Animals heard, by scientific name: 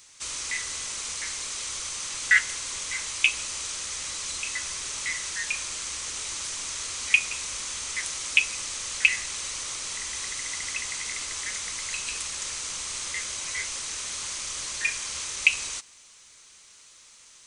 Boana bischoffi, Sphaenorhynchus surdus